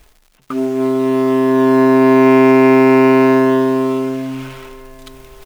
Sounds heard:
wind instrument and woodwind instrument, musical instrument, music